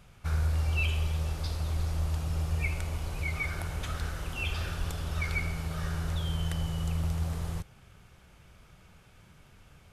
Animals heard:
American Crow, Baltimore Oriole, Common Grackle, Red-winged Blackbird